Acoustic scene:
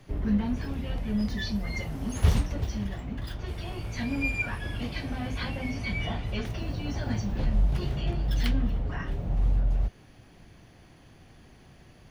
bus